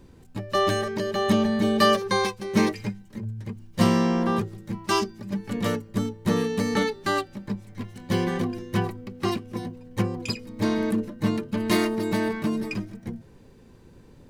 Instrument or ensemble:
acoustic guitar